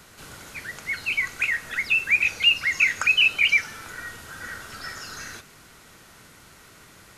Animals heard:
Red-billed Leiothrix